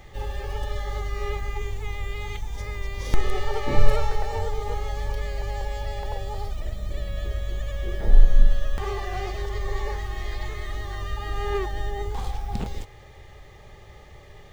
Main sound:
mosquito